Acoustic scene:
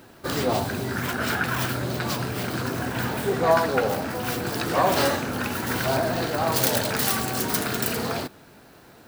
crowded indoor